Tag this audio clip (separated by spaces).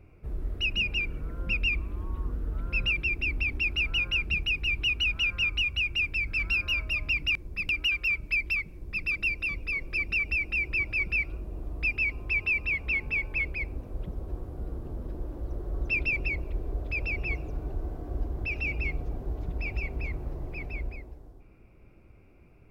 greater-yellowlegs tringa-melanoleuca